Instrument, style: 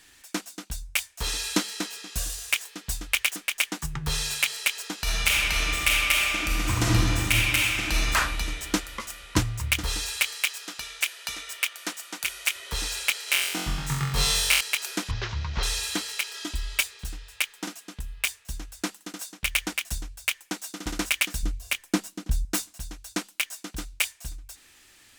drum kit, latin